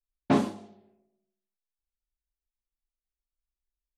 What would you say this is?
This Tom was recorded by myself with my mobilephone in New York.